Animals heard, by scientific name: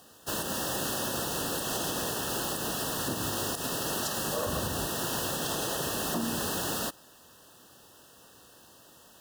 Poecilimon macedonicus